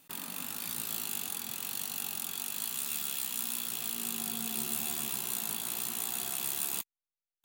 MySounds GWAEtoy Bike
field, recording, TCR